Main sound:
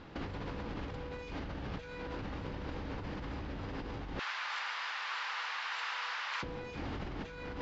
slide rail